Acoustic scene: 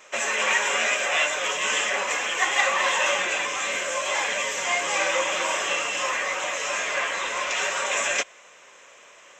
crowded indoor